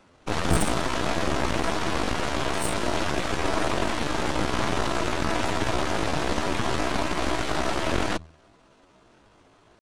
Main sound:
fan